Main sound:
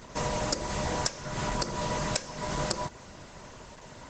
valve